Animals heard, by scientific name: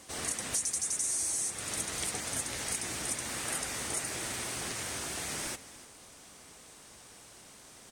Pauropsalta mneme